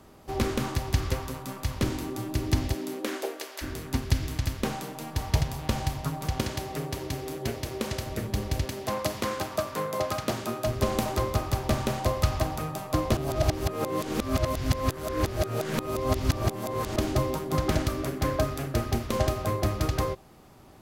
(Nov-17-2020)
Strange music fragment
Drums, synthesizers & a bass line